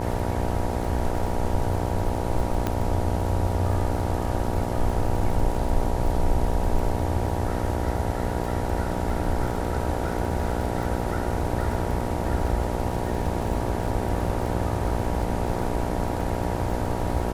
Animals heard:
American Crow